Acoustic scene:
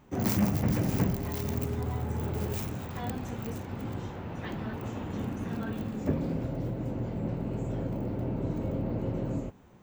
bus